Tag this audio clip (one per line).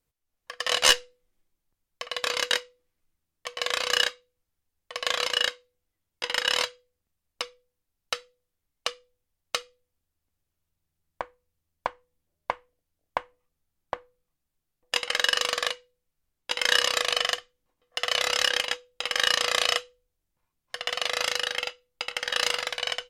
percussion
glass
flickr
marble